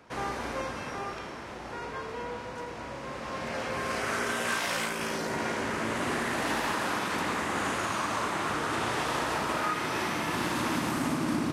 20100927.madrid.gran.via
street ambiance at the Gran Via of Madrid, a street musician plays a well-known piece at the trumpet, with an overhelming traffic noise in background. Olympus LS10, internal mics